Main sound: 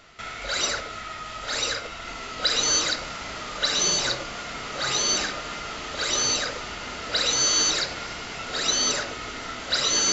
slide rail